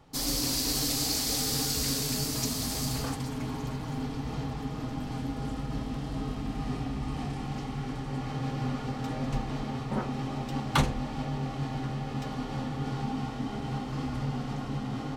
Urinal spacecapsule
A peculiar futuristic urinal "space pod" in a park in Oslo. The dim lights turn on just after the automatic doors isolate you from the outside, and you are greeted with a small room with sprinklers on the wall to urinate on. After a few moments the pod decides you're done and turns on the faucet; first with soapy water then clean water, after which you get a moment of warm air from the hand dryer.
To open the doors you push a button which also turns off the lights, leaving you in the dark for a short moment until the doors let in enough light to see, and you step back out in the real world.
blower, field-recording, flushing, hand-wash, surreal, water